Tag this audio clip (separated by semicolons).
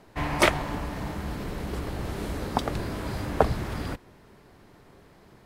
night; city; atmosphere; ambient; urban; Japan; japanese; walking; evening; street; cars; field-recording; ambiance; exploring; tourism; ambience; city-noise; Tokyo; traffic